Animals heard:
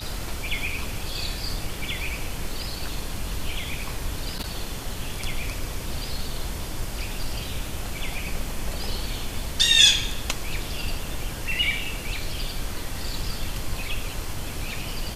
American Robin, Blue Jay